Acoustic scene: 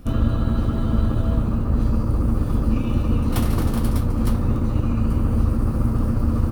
bus